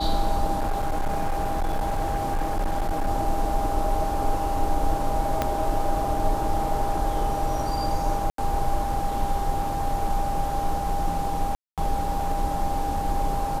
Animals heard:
Black-throated Green Warbler, Hermit Thrush, Ovenbird